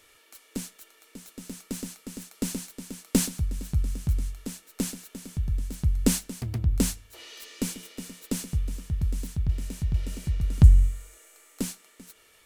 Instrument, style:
drum kit, jazz